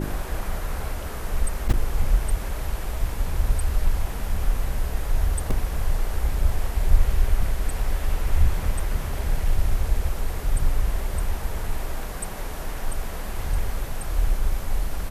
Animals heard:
White-crowned Sparrow